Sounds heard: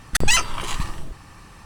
squeak